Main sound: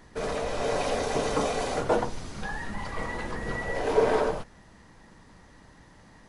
sheep or goat bleat